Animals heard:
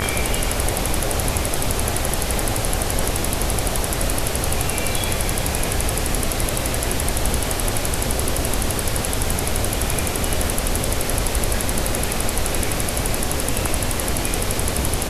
Wood Thrush